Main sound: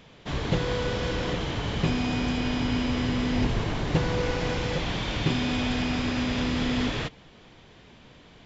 slide rail